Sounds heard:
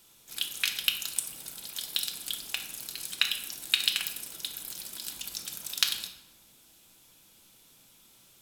stream, water